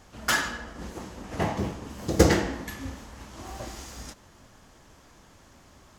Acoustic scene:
crowded indoor